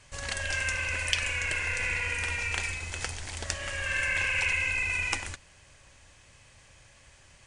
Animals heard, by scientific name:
Physalaemus albonotatus